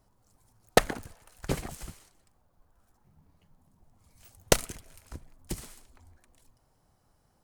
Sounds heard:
wood